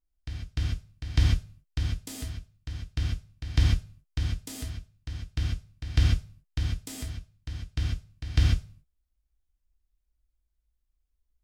Simple drum loop, with a gentle version of the on the one funk beat. Uses the Reason brush kit. Generated in Reason 2.5.